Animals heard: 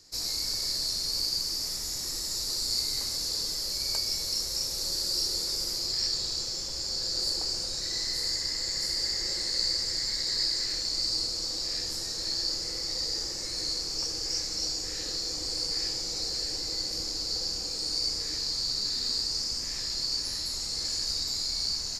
Black-faced Antthrush, Cinnamon-throated Woodcreeper, Hauxwell's Thrush